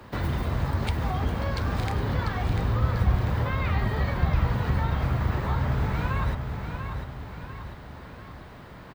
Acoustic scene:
residential area